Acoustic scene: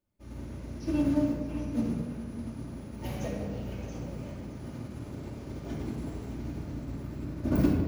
subway